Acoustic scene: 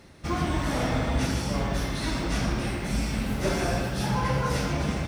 cafe